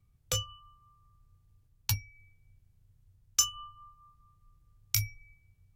Simple tapping of glass with a two different sized spoons.
Confederation College Interactive Media Development - IM314 Sound & Motion III.
clang, glass, glassware, spoon, tap, tapping